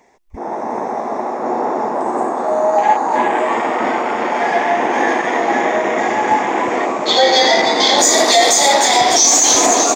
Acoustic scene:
subway